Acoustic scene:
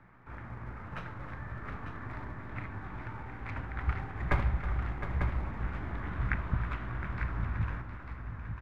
residential area